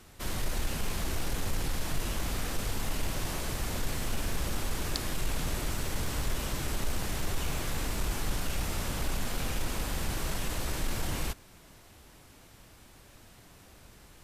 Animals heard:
Red-eyed Vireo